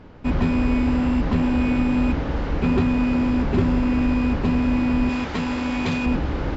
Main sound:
slide rail